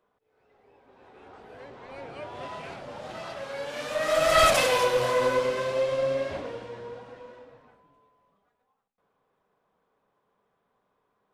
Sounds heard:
race car and auto racing, accelerating and revving and vroom, car, motor vehicle (road), vehicle, engine